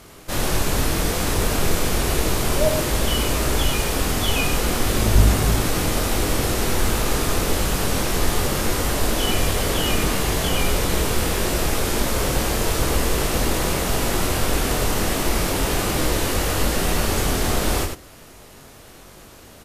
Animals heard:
American Robin